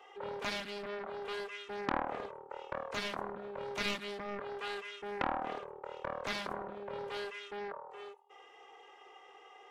Back Tracking(No Drums)
Me forgetting something and backtracking my steps